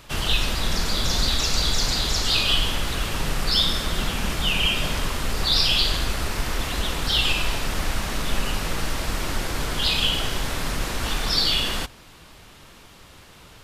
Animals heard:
Ovenbird, Red-eyed Vireo